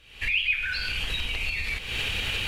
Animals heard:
Red-billed Leiothrix